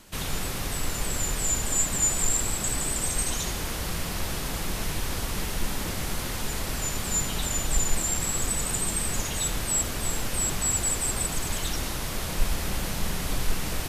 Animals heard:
Golden-crowned Kinglet, Western Tanager